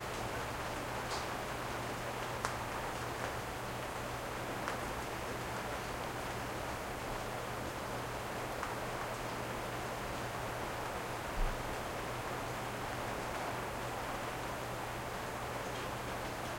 RAIN INT GARAGE 5-22-2013
Moderately heavy late night rainstorm recorded 22 May 2013 inside my garage in Beaverton, Oregon. Character is muted outside rainfall and roof with occasionall close-field sounds of dripping and impacting raindrops on door. Intensity of rain ebbs and flows throughout clip.
Recorded with Canon T4i DSLR & PolarPro stereo mic. Track stripped out with Quicktime Pro.
ambient, field-recording, interior, muted, rain